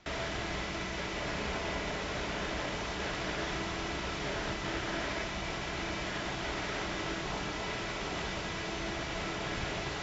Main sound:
fan